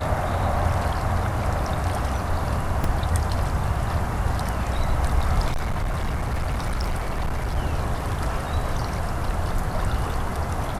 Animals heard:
Northern Cardinal